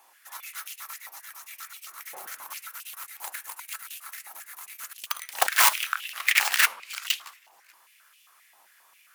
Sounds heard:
tearing